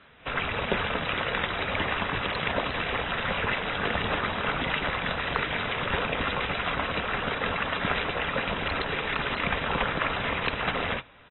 Water from a wooden fountain.
fountain, water, wooden-fountain